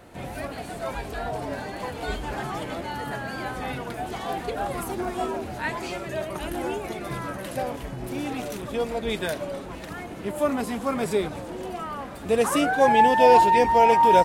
domingo familiar por la educacion 05 - los hijos de mafalda
somos los hijos de mafalda
la palomilla informativa del pueblo desorganizado
y distribucion gratuita